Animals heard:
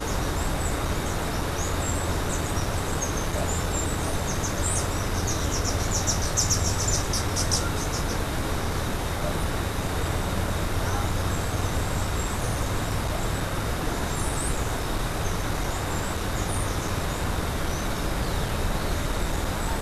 Steely-vented Hummingbird, unidentified bird